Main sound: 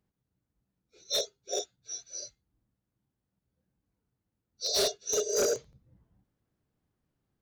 sniff